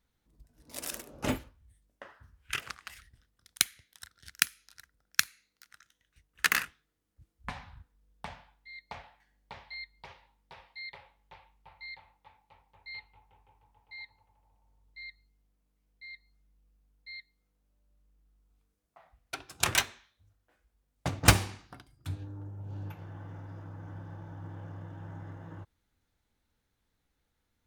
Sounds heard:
bell ringing, microwave, wardrobe drawer open close